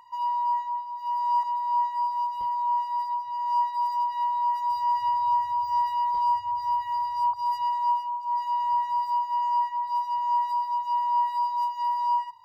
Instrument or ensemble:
wine glasses